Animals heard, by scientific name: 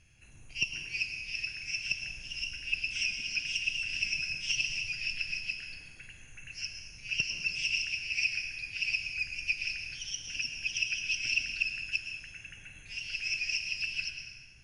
Dendropsophus minutus, Dendropsophus nanus, Leptodactylus podicipinus